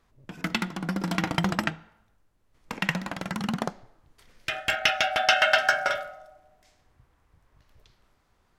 In/around an abandoned ballroom not far from Berlin.
Running a stick through the rungs of wooden and metal objects.